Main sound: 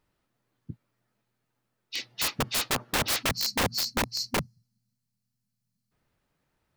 sniff